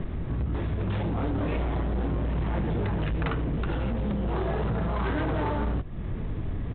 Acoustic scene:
restaurant